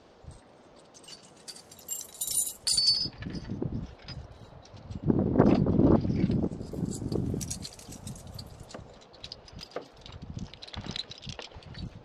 Shuffling Glass 1
Includes some background noise of wind. Recorded with a black Sony IC voice recorder.
breaking, broken, glass, pieces, shards, shuffle, shuffling, smash, tinkling